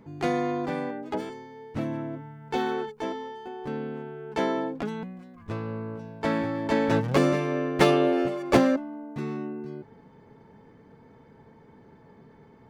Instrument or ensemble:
acoustic guitar